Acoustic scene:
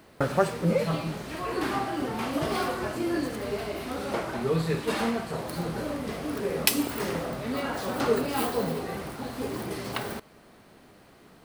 crowded indoor